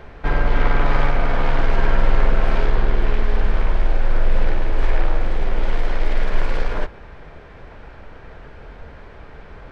police helicopter circling right above
chopper, police, helicopter